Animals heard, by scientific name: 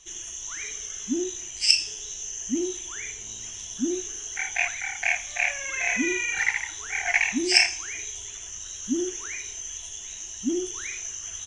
Boana raniceps, Dendropsophus minutus, Leptodactylus fuscus, Leptodactylus labyrinthicus, Physalaemus albonotatus, Physalaemus nattereri